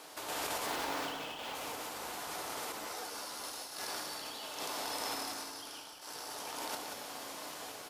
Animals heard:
Black-throated Green Warbler, Red-eyed Vireo